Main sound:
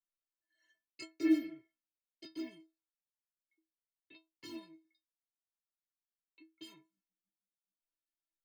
throat clearing